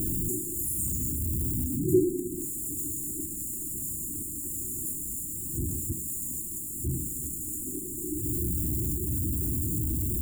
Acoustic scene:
restroom